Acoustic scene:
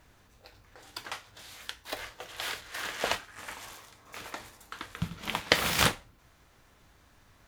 kitchen